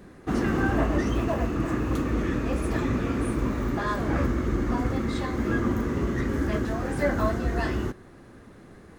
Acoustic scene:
subway